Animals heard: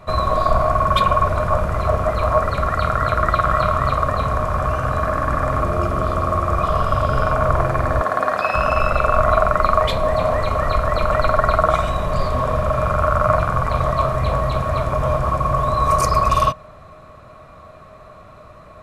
Eastern Phoebe, Northern Cardinal, Red-winged Blackbird, unidentified bird